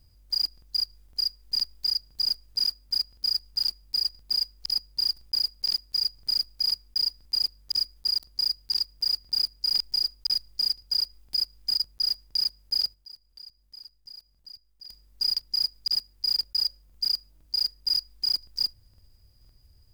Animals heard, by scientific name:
Gryllus bimaculatus